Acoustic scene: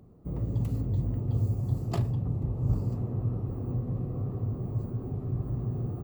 car